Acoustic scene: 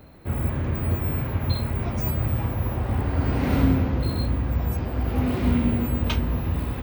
bus